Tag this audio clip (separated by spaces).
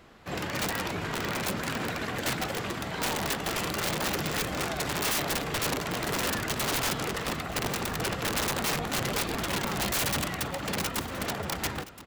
floors wood